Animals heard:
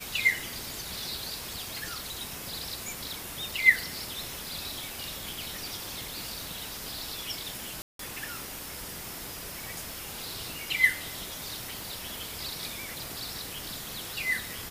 African Black-headed Oriole